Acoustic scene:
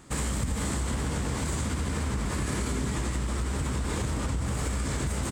street